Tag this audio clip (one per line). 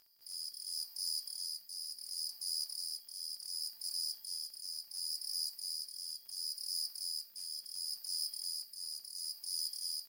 cricket
grillo